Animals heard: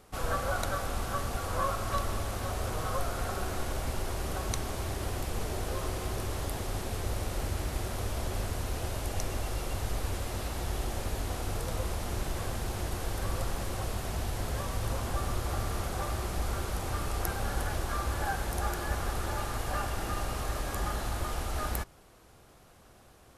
Canada Goose